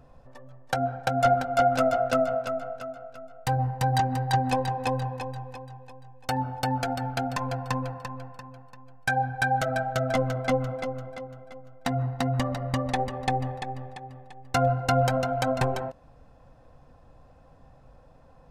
Wood echo
A breezy wood sound that has been recorded through a MIDI keyboard in a sequence of chords.
Echo, chord, Breezy, Atmosphere, midi